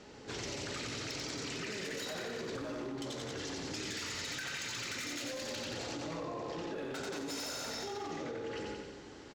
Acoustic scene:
kitchen